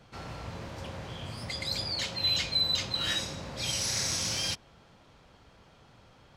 Recorded at the Dallas Zoo inside the Bird Landing aviary. Birds include Hawk-headed Parrot, Scissor-billed Starling, Cockatiel, Blue-bellied Roller and Guira Cuckoo. There is some close-up noise from construction, but it is mostly at the beginning of the recording.